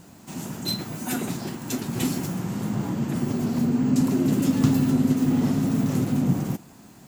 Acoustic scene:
bus